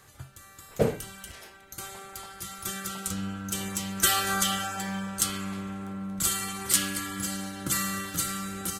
Taishōgoto? Taisho koto? Nardan harp? Keyboard-koto? Typewriter-koto? Nagoya Harp? Banjo-keyboard? Bul-bul-tarang? Indian banjo? Japan Banjo? Benju? Akkordolia? Kottafoshi? Medolin?
The father of a Japanese friend of mine bought this instrument for cheap in a local thrift shop. I didn't know of its existence. I believe it's supposed to be a keyboard version of the strummed (plectrum) Japanese koto. For some reason it felt more indian than Japanese to me, or middle eastern, probably because of the drone-string.
Zoom H2n MS-stereo recording.